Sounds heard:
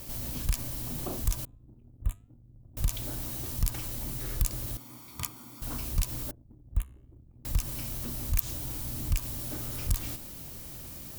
drip, liquid